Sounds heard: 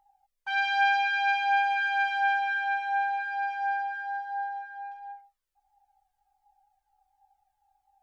trumpet, brass instrument, musical instrument, music